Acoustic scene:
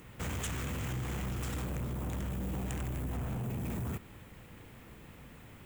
elevator